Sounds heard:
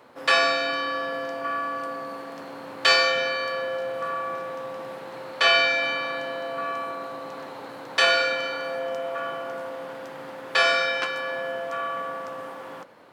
church bell, bell